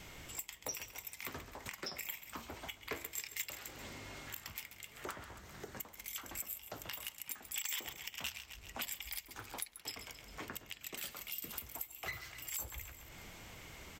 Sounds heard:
footsteps, keychain